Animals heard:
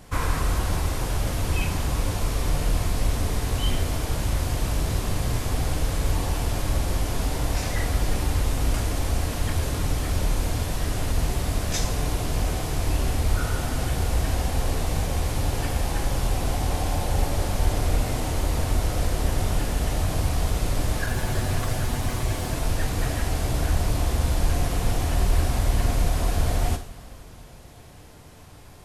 American Robin, Great Blue Heron, unidentified bird